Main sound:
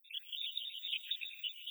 mosquito